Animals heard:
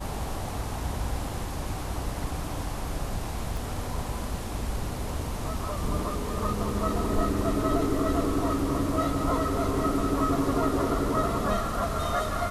Canada Goose